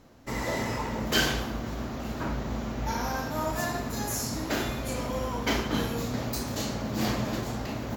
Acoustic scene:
cafe